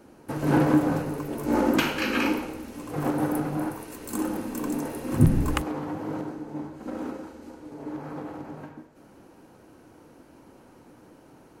Sonic Postcard AMSP Jiabo Andrés
SonicPostcard, CityRings, AusiasMarch, Barcelona, Spain